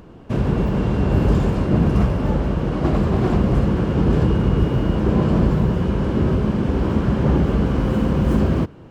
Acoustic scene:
subway